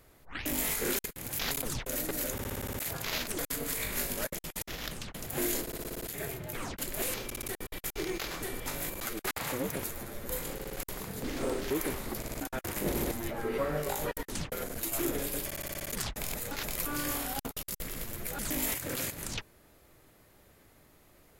tb field burrito
One in of a set of ambient noises created with the Tweakbench Field VST plugin and the Illformed Glitch VST plugin. Loopable and suitable for background treatments.